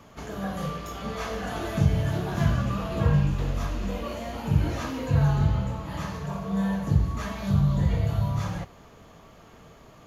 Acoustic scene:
cafe